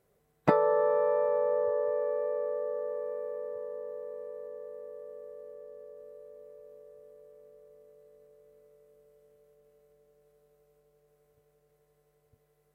Finger plugged.
Gear used:
Washburn WR-150 Scalloped EMG-89 Bridge